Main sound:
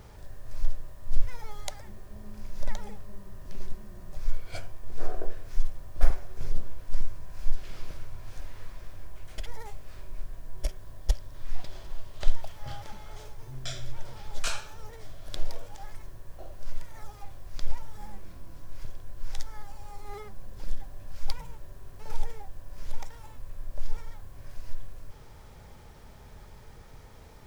mosquito